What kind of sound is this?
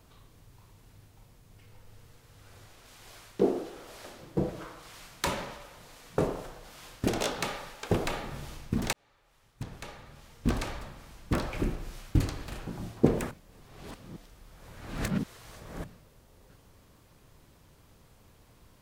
Sound of man doing up old staircase slowly.